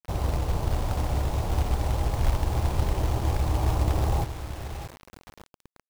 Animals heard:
Common Yellowthroat